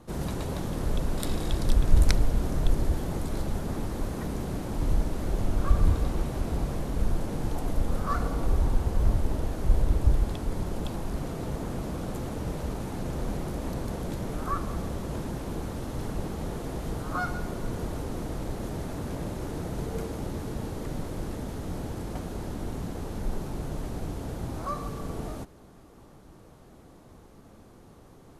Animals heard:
Canada Goose